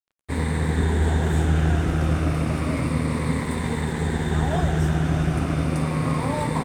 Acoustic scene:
subway